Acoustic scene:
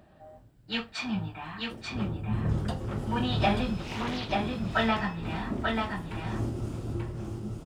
elevator